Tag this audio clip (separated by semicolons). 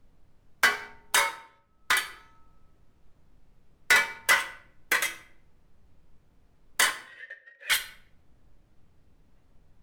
swing; clang; shovel; dig; whoosh; fight; hit